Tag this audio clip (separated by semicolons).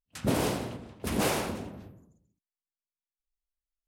rod; hammer; percussion; bell; industrial; industry; rumble; factory; iron; hit; pipe; metal; shield; scrape; nails; steel; lock; shiny; ting; blacksmith; metallic; impact; clang